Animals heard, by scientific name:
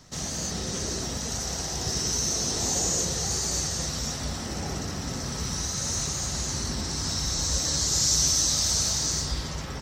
Magicicada cassini